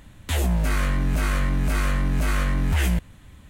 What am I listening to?
Meet the agressive and high quality REESE BASS. You can hear in top of neurofunk tunes.
Heavy and trend REESE BASS LOOP.
And this is absolutely FREE.
This one REESE BASS was created using 2 VST instruments NI Massive, standart effect plugins in DAW Ableton Live 9. Next step was REsampling and REeffecting via standart effect plugins.
All sounds was mixed in Ableton Live 9.
24.12.2014 - date of creating.
neurofunk, emperor, noisia, dnb, new, bass, reese, 2015, bassline, drum, hard, mefjus